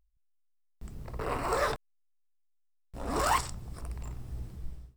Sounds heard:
zipper (clothing), domestic sounds and home sounds